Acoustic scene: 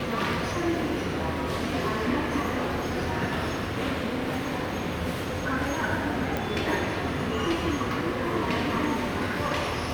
subway station